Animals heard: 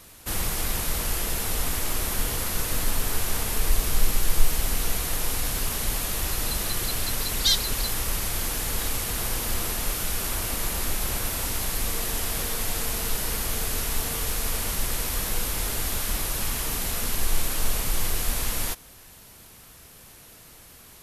Hawaii Amakihi